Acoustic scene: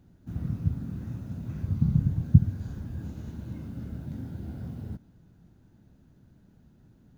residential area